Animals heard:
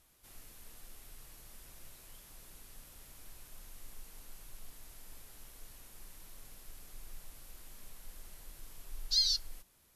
Hawaii Amakihi, House Finch